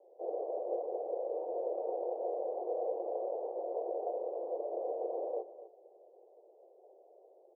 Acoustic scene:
park